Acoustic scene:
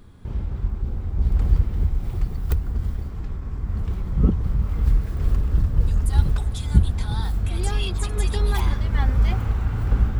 car